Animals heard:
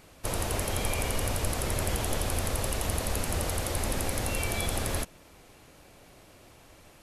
Wood Thrush